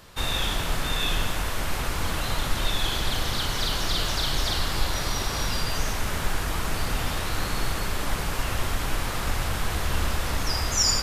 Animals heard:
Black-throated Green Warbler, Blue Jay, Brown Creeper, Eastern Wood pewee, Louisiana Waterthrush, Ovenbird